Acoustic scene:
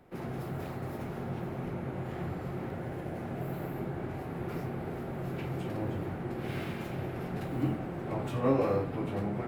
elevator